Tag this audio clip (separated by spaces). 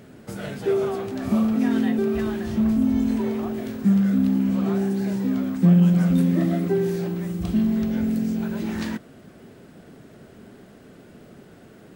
instruments locationsound orchestra theatre